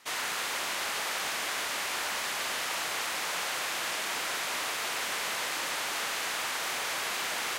testing floiseflower
Testing new plugin on-the-go. Floise Flower is our new powerful tool (standalone/VST) for manipulating sound spaces. Works lovely with noises.